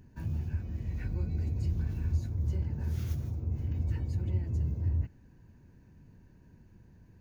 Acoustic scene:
car